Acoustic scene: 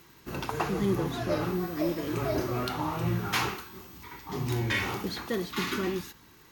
restaurant